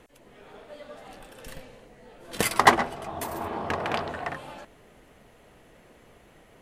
This sound is when someone plays “Futbolin” and the balls fall down in the tray.
campusupf, cafeteria, UPFCS12